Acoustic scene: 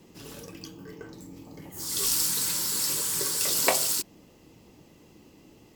restroom